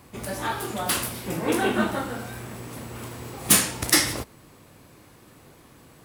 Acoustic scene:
crowded indoor